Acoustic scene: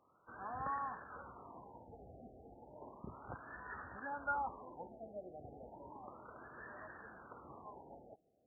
park